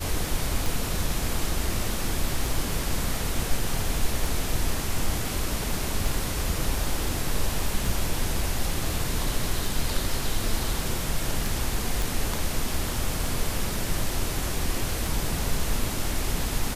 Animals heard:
Ovenbird